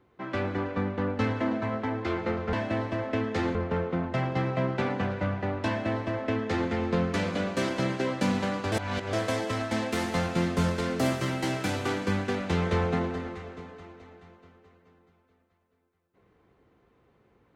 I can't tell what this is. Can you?
This one is another Bounce one, Made from the piano and some Windows Programs